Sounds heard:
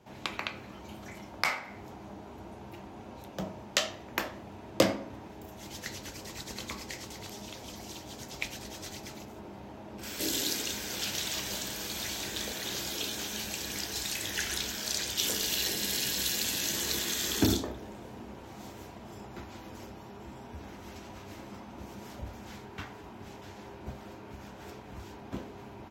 running water, toilet flushing